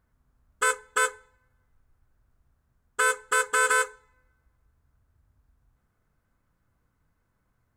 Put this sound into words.
Moto Guzzi 950 cm3. Äänimerkkejä ulkona vähän kauempana, erilaisia.
Paikka/Place: Suomi / Finland / Vihti
Aika/Date: 17.11.1991